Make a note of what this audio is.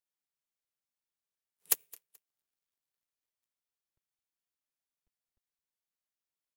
A plastic Bic lighter being lit.